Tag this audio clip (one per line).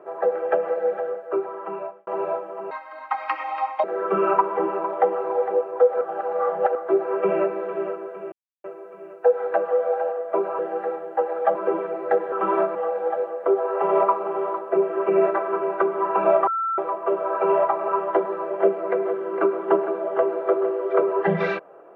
aggressive
big
bright
calm
chaotic
confused
dark
Different
discovery
disturbing
Efx
FX
Nature
Sound
Soundtrack
Space
Strange
Transformational
Ufo
Unique
Universe
Weird